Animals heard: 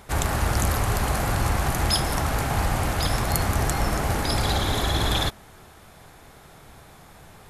Hairy Woodpecker